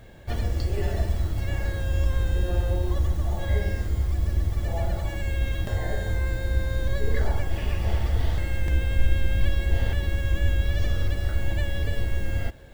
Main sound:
mosquito